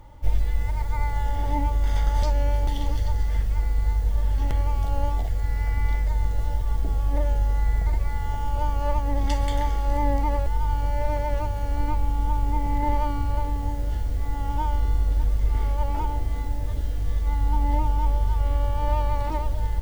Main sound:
mosquito